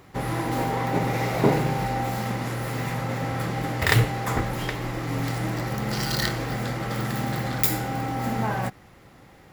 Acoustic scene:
cafe